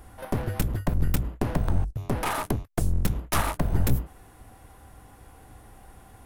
LoWPass EqUalS 11111
SIck BEats from The block -
Sliced and Processed breaks beats and sick rythms for IDM glitch and downtempo tracks Breakbeat and Electronica. Made with battery and a slicer and a load of vst's. Tempos from 90 - 185 BPM Totally Loopable! Break those rythms down girls! (and boys!) Oh I love the ACID jazZ and the DruNks. THey RuLe!